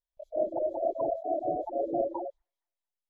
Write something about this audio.
Weird voices 130bpm E major 7
Voices mixed to a strange cluster
130, bpm